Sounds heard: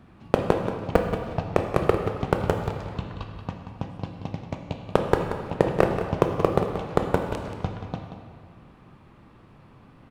fireworks, explosion